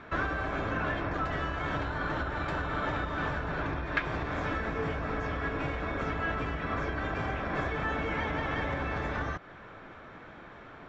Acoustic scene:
bus